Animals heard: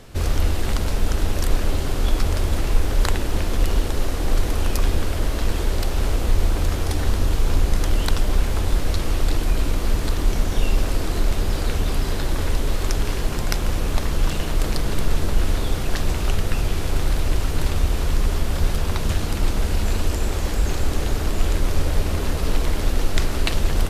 Black-and-white Warbler, Red-eyed Vireo